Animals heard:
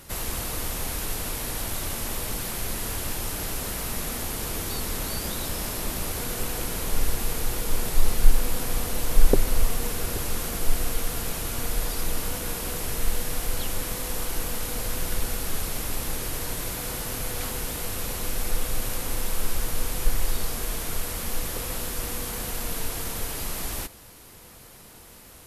Hawaii Amakihi, House Finch